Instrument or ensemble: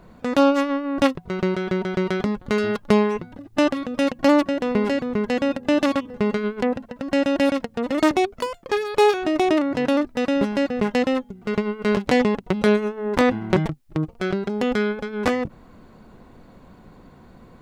acoustic guitar